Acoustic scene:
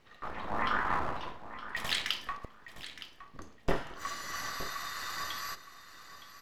restroom